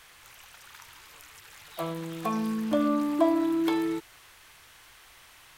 Oriental Garden Intro
An oriental intro track with the sound of birds, water, and music from a shamisen.
shamisen, nature, garden, oriental, birds, meditation, music, calm